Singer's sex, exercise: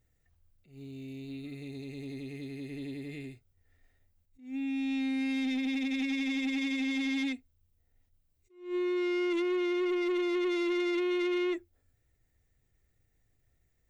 male, long tones